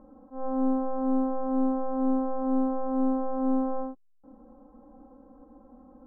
Warm Horn C4
An analog synth horn with a warm, friendly feel to it. This is the note C in the 4th octave. (Created with AudioSauna.)
brass, horn, synth, warm